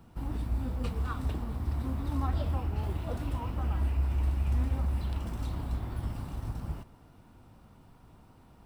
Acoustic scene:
park